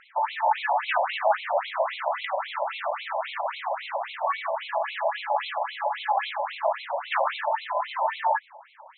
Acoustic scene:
crowded indoor